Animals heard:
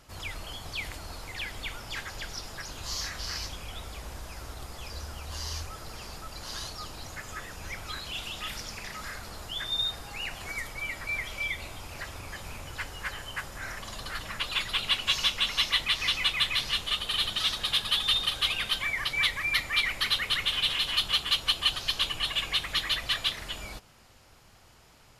Black-backed Puffback, Northern Brownbul